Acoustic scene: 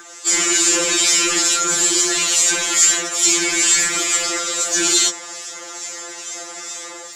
restroom